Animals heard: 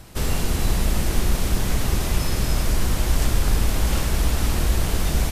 Black-throated Green Warbler